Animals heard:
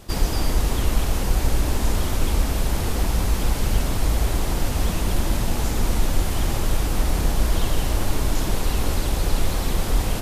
Ovenbird, Red-eyed Vireo, Yellow-rumped Warbler